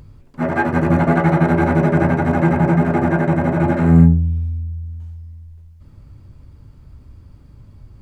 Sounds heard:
bowed string instrument, musical instrument, music